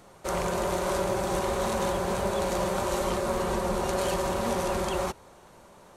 Bees fanning on a top of a bee hive cove